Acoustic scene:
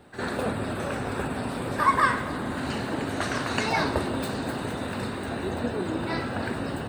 park